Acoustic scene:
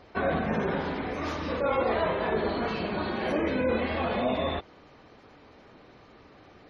crowded indoor